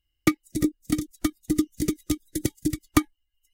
can-loop8
rhythmic loop with my fingers on a empty beer can.